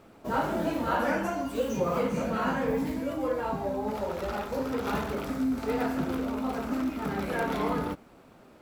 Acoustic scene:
cafe